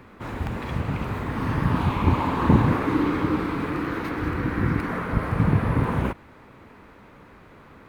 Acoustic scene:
residential area